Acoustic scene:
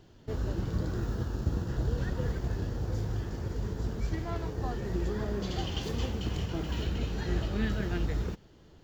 residential area